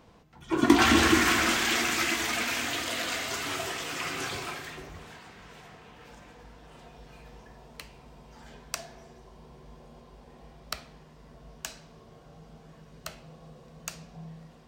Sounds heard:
light switch, toilet flushing